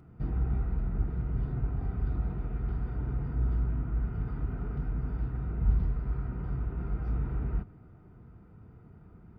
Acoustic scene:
car